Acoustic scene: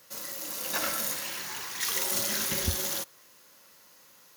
restroom